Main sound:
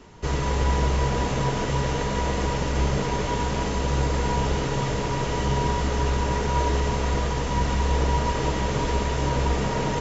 fan